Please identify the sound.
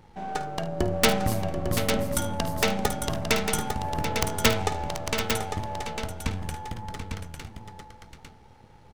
Vivace, con screamo - No Solo
bartok, con, screamo, vivace